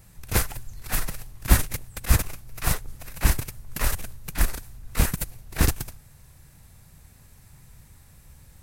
snow footsteps
Some walking in the snow. Loops seamlessly. Recorded with a Roland Edirol R-09HR and edited in Adobe Audition.
feet, snow